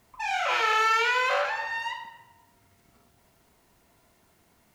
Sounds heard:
squeak